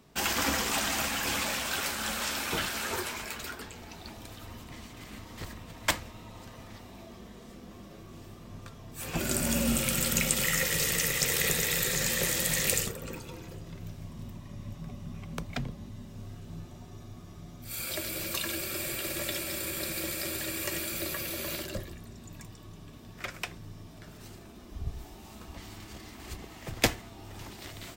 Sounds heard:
running water, toilet flushing